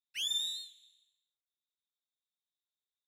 Moon Fauna - 62
Some synthetic animal vocalizations for you. Hop on your pitch bend wheel and make them even stranger. Distort them and freak out your neighbors.
sound-effect, synthetic, fauna, sci-fi, creature, vocalization, animal, alien, sfx